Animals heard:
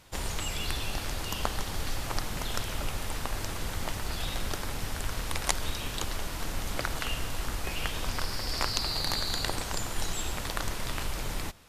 Blackburnian Warbler, Pine Warbler, Red-eyed Vireo